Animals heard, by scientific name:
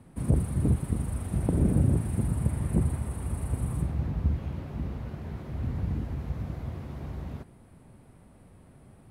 Okanagana canadensis